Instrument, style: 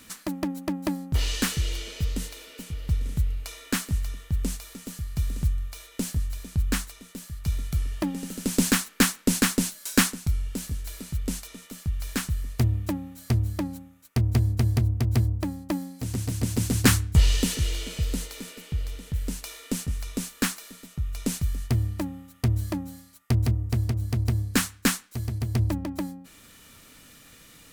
drum kit, afrocuban